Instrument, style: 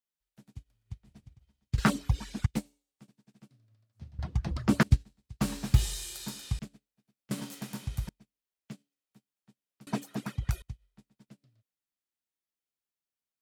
drum kit, jazz